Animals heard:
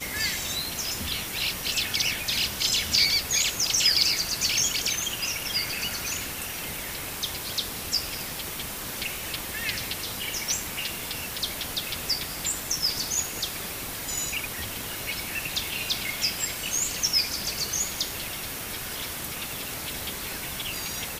Gray-backed Camaroptera, White-bellied Go-away-bird, White-browed Sparrow-Weaver